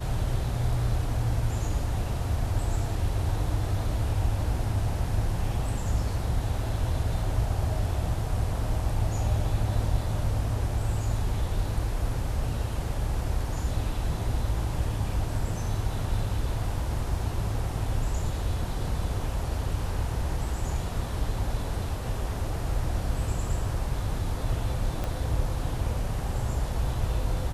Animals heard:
Black-capped Chickadee